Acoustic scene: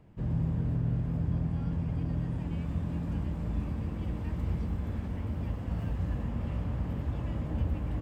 bus